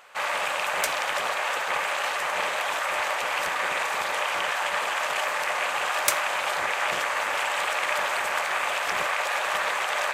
The sound of water being boiled in a frying pan.
Recorded using the Zoom H6 XY module.